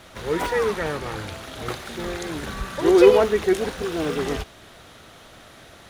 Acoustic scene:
park